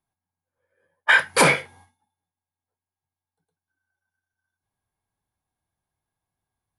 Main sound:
sneeze